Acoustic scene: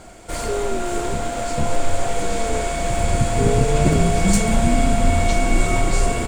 subway